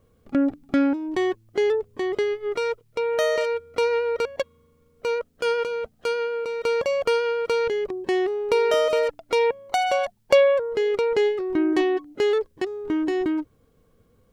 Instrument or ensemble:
acoustic guitar